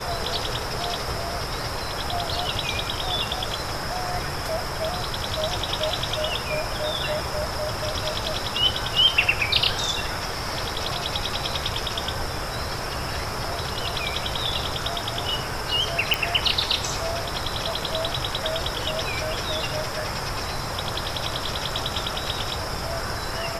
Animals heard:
Emerald-spotted Wood-Dove